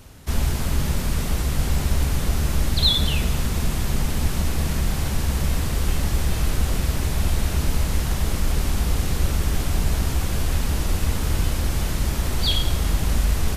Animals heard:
Blue-headed Vireo, Red-breasted Nuthatch